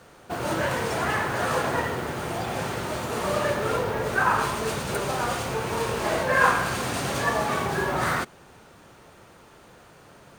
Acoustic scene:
residential area